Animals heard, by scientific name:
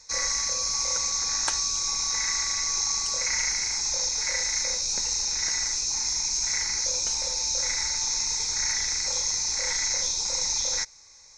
Boana albopunctata, Boana lundii, Dendropsophus cruzi